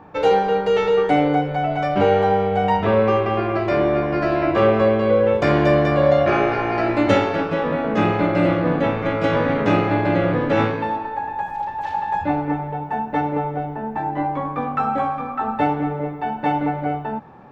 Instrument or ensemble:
solo piano